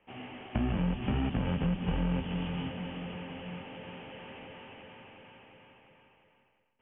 gabber synth supa fricked
hardcore, neurofunk, hardstyle, 170, synth, gabber, schranz, jungle, riff